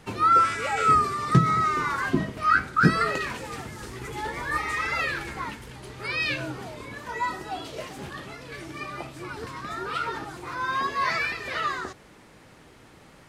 KINDERGARTEN TRAFFIC FOOTSTEPS
A kindergarten playground in Jerusalem , Israel , with some traffic and footsteps in BG . Recorded with AT822 mic , FR2LE recorder , and edited with Protools LE .
children, field-recording, hebrew, israel, kindergarten, playground